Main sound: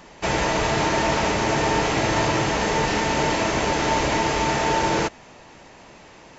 fan